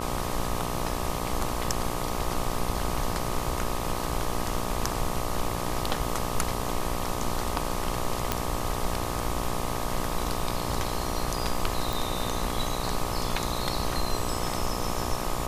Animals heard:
Golden-crowned Kinglet, Winter Wren